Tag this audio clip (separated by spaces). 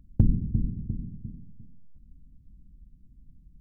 bang blow Deep echo hit impact intense percussion stroke tremble